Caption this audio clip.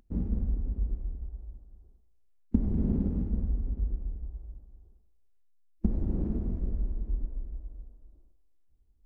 Scary Foley
Three high quality foley sounds of a low pitched echoing drum for suspense. For those who have played the game Slender Man, they just might ring a bell.
These were made by using a sample of a drum and adding Heavy Low Pass and Adobe Soundbooth's Echo and Dream Sequence effect.
dark, drum, fear, foley, horror, man, scary, slender, suspense